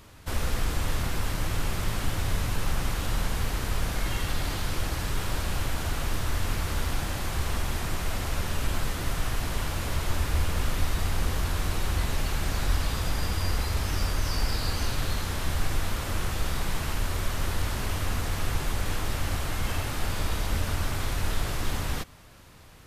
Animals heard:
Black-throated Green Warbler, Louisiana Waterthrush, Wood Thrush